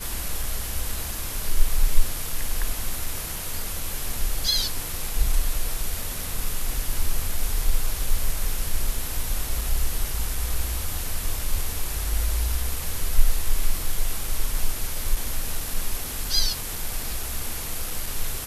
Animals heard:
Hawaii Amakihi